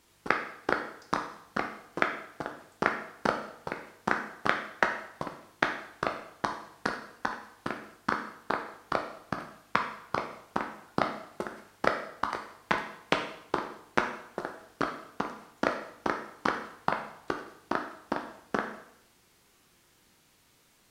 Hard-soled sneakers on a tile floor with a fast pace. Recorded using a Shure SM58 microphone.